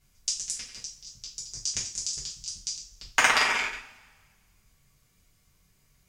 Dice Rolling - Dungeon and Dragons
Two dices rolling. (dungeon and dragons dice, d12 and d20.)